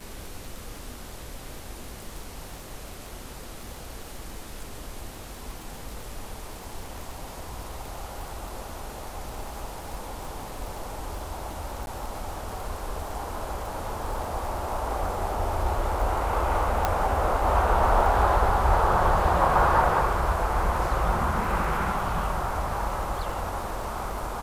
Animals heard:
Cassin's Vireo